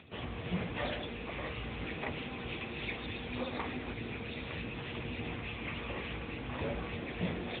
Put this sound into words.
Ambi - Oil welding in field cows birds - binaural stereo recording DPA4060 NAGRA SD - 2012 01 19 California N-E of Bakersfield
4060, California, DPA, NAGRA, Oil, SD, ambi, ambiance, binaural, birds, cows, field, stereo, welding